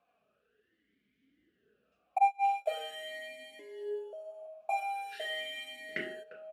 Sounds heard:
bell ringing